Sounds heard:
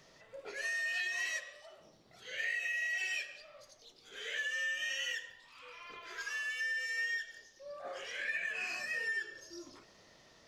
livestock and farm animals and working animals, animal